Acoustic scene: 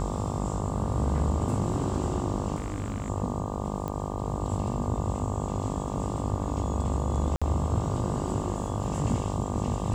bus